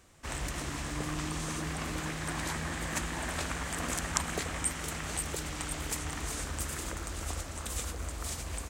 Artesh Highway 2017-02-13
On a cold and snowy morning, I walked from a back alley to the side of the highway and went on an overpass.
You can hear my footsteps on snow, my chattering teeth, cars passing by, people talking, and a busy highway.
Recording date and time: 2017-02-13 08:07 IRST
Recording Device: Stereo microphones on Blackberry DTEK-50 Smartphone
Subway, Iran, Tehran, City, Stereo, Ride, station, Metro, Binaural, Trains, Urban, Field-recording, Transport